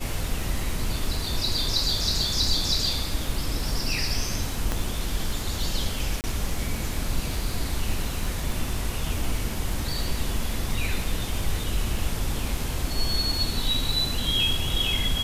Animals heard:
Black-throated Blue Warbler, Chestnut-sided Warbler, Eastern Wood pewee, Ovenbird, Veery, White-throated Sparrow